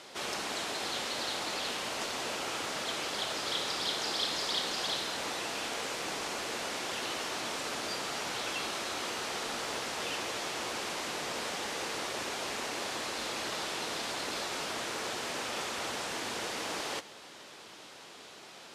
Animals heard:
Ovenbird